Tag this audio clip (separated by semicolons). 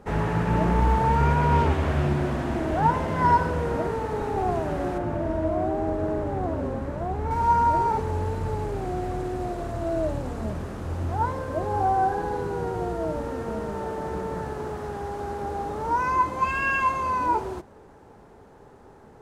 cat; field-recording; fight; meow; street